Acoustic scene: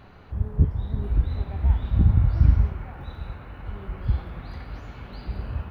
residential area